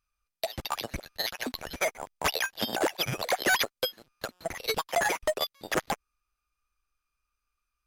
This is a short sample of some random blatherings from my bent Ti Math & Spell. Typical phoneme randomness.